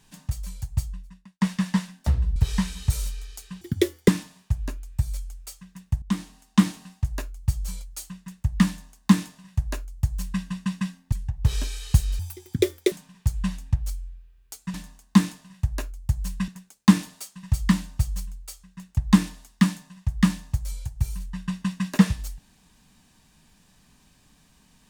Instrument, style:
drum kit, funk